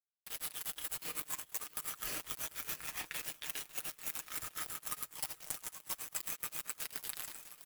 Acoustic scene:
restroom